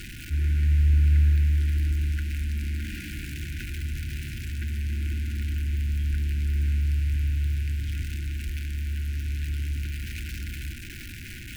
Sound of small airplane in the sky in South of France. Sound recorded with a ZOOM H4N Pro and a Rycote Mini Wind Screen.
Son d’un petit avion dans le ciel du sud de la France. Son enregistré avec un ZOOM H4N Pro et une bonnette Rycote Mini Wind Screen.
plane, flight, airplane, aviation, aircraft, sky, jet-engine, flying, jet, aeroplane